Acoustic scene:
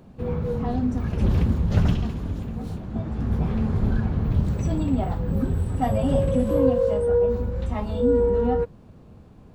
bus